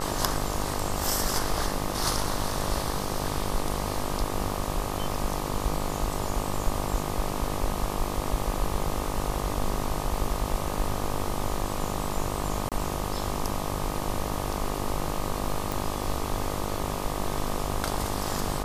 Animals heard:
Blackburnian Warbler, Hairy Woodpecker